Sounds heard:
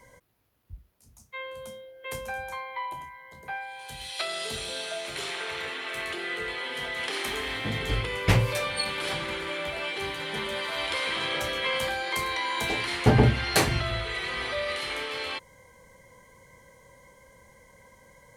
door open close, keyboard typing, phone ringing